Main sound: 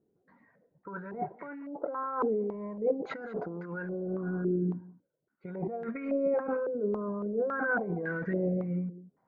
sigh